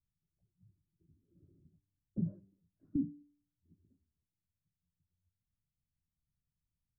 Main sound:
sneeze